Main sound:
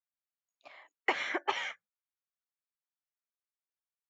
cough